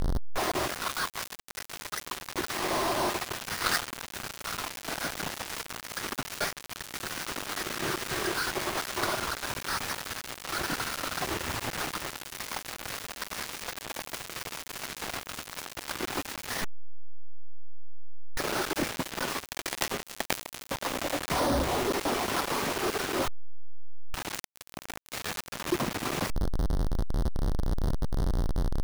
gore gory blood smash flesh murder bone break
Recording a bit gore sound
gore, blood, tear, squelch, flesh, gory